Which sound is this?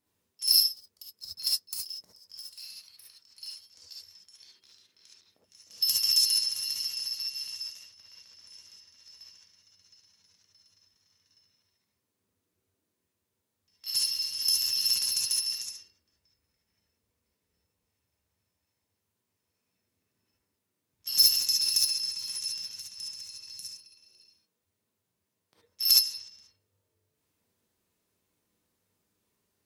small indian jingle bells
Recording of small Indian, possibly Buddhist related double jingle bells. Various sounds from rhythmical to single hits.
Originally recorded to be used as a door jingle in a movie scene.
beat, bells, buddhist, hit, indian, jingle, rhythm, small